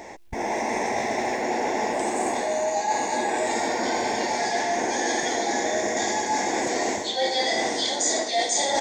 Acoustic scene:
subway